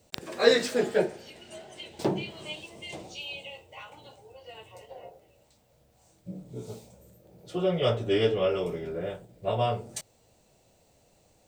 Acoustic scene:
elevator